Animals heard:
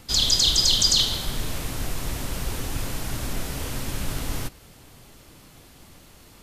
Ovenbird